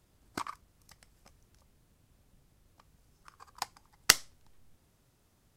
wuc frontglass open and close
Opening and closing the front glass of a wind-up clock. Manual system.
front-glass, wind-up-clock, clock, wind-up